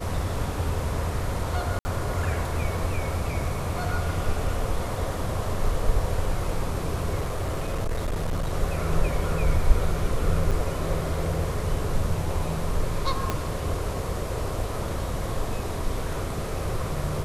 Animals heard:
Canada Goose, Red-bellied Woodpecker, Red-winged Blackbird, Tufted Titmouse